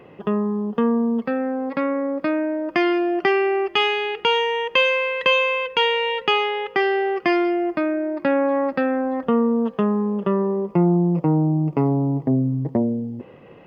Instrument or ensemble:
electric guitar